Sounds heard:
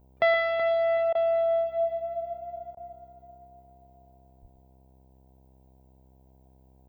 guitar, plucked string instrument, musical instrument, music